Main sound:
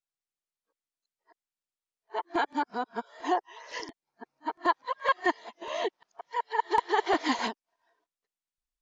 laughter